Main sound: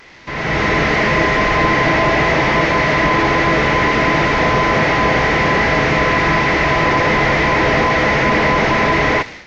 fan